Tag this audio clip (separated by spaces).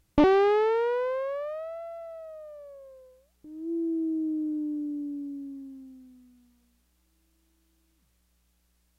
ghost rising falling nord hoot digital